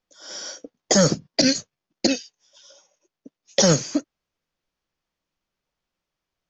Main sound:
cough